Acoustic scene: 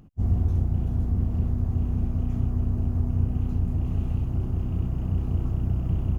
bus